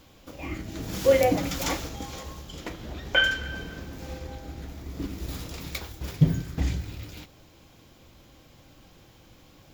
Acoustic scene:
elevator